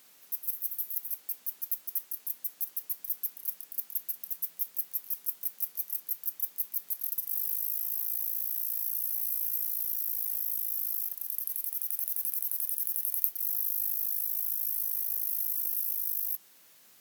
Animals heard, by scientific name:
Ducetia japonica